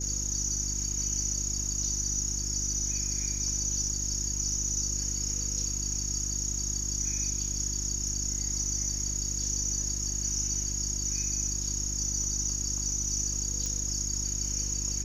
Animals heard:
Black-faced Antthrush, Goeldi's Antbird, Gray-fronted Dove, unidentified bird